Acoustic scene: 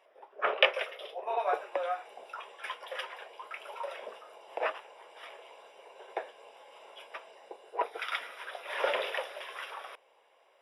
kitchen